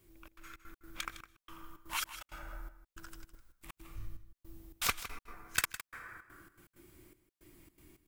Sound of taking cassette out from box. (Multiple takes)
box, cassette, foley